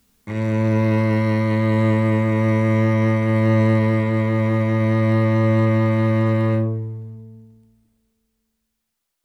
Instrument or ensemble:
cello